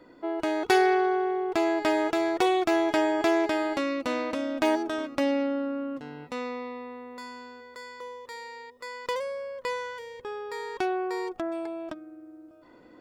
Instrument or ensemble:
acoustic guitar